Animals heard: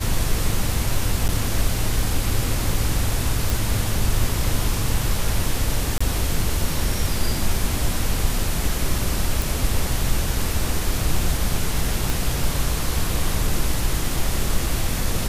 Black-throated Green Warbler